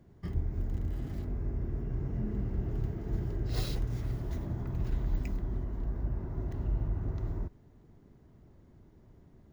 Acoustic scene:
car